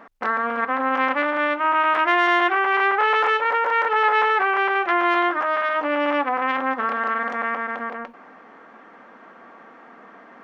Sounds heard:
trumpet, brass instrument, musical instrument, music